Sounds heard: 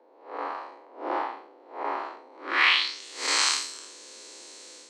walk and footsteps